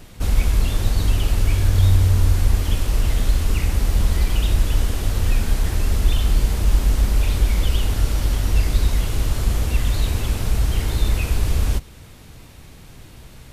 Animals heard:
Red-eyed Vireo